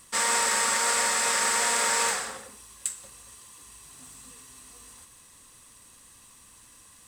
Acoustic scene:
kitchen